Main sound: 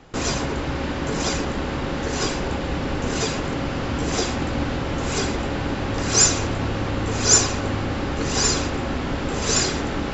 slide rail